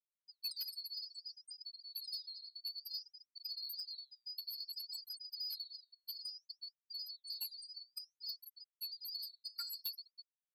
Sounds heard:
bell